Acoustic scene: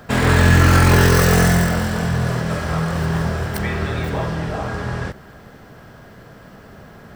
residential area